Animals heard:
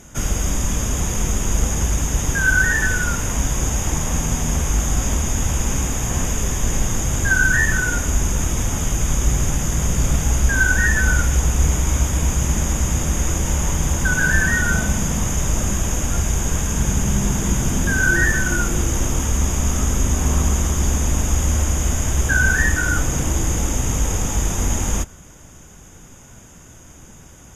Long-tailed Manakin